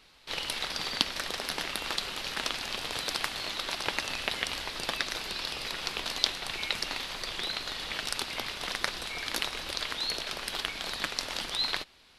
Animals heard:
Apapane, Iiwi